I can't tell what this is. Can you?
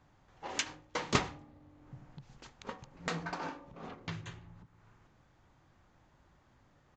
Opening and closing the engine compartment lid.